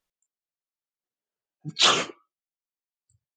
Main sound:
sneeze